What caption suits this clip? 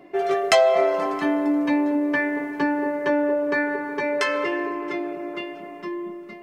Wilder Wind Chimes
The sound of wind chimes or breaking glass. 130 BPM. Made with two of HBSamples loops from:
atmos, ambient, wind-chimes, electronic, ambience, background, atmosphere, background-sound, soundscape, atmo, 130bpm, windchimes